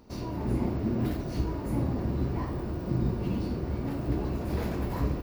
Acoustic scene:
subway